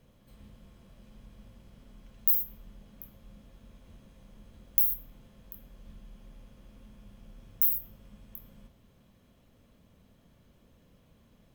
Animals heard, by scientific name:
Isophya rhodopensis